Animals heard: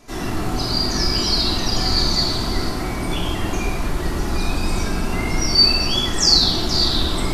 Rufous-collared Sparrow, Yellow-backed Oriole